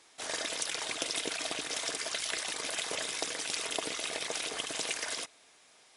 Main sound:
stream or river